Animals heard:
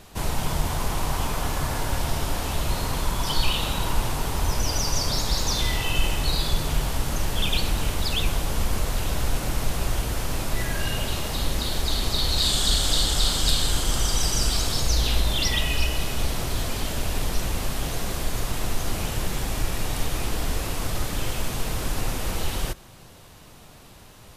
Chestnut-sided Warbler, Eastern Wood pewee, Ovenbird, Red Squirrel, Red-eyed Vireo, Wood Thrush